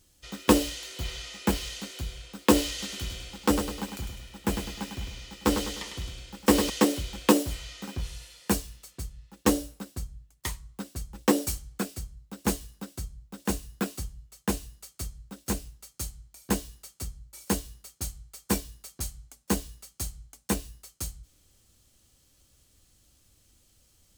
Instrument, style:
drum kit, rock